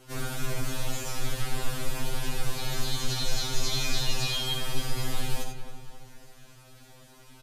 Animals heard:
American Crow, Black-capped Chickadee, Ovenbird, Swainson's Thrush